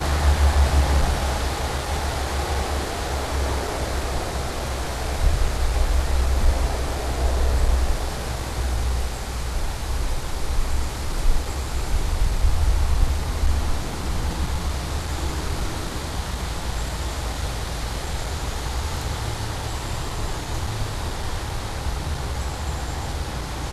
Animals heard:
Black-capped Chickadee